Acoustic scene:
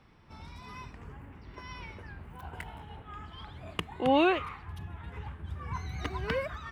park